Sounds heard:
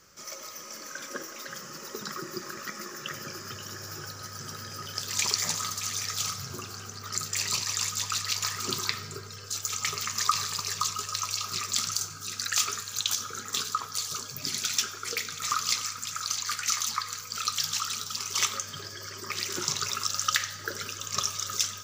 running water